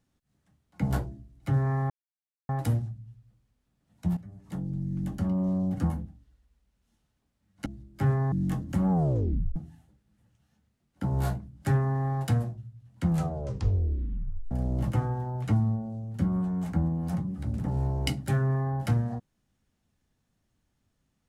Double bass stab improvisation